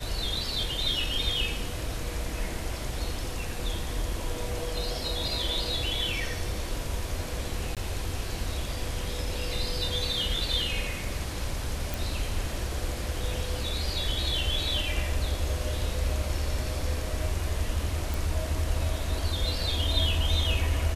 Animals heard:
Veery